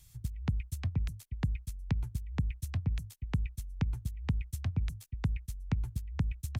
This is a minimal house loop, with a kick and a bass line.